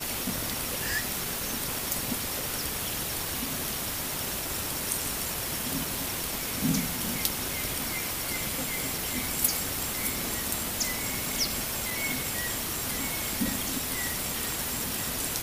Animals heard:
African Gray Hornbill